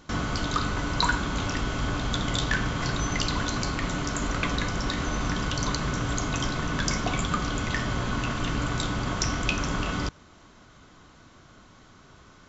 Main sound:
pump